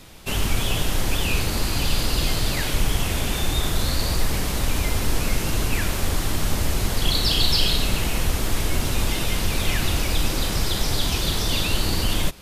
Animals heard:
American Robin, Black-throated Blue Warbler, Mourning Warbler, Ovenbird, Pine Warbler, Scarlet Tanager